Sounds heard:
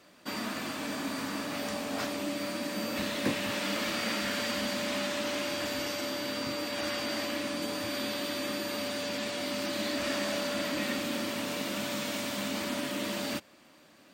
vacuum cleaner